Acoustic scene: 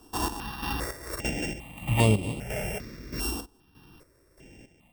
subway station